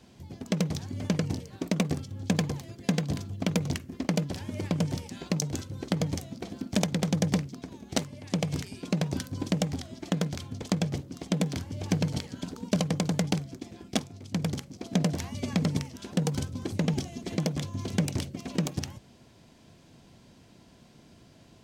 Ugandan song and drums
A local music group called Clone perform a lively song and dance with a group of drummers at Dewe near Kampala in Uganda. Recorded on Zoom H2.
africa, african-drums, beat, drum, drums, folk-music, folk-song, live-performance, percussion, rhythm, uganda